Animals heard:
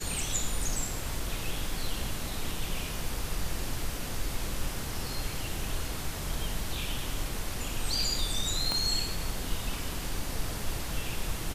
Blackburnian Warbler, Blue-headed Vireo, Eastern Wood pewee, Red-eyed Vireo